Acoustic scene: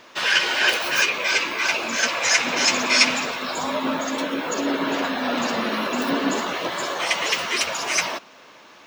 park